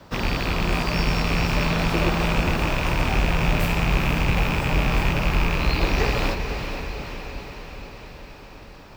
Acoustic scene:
residential area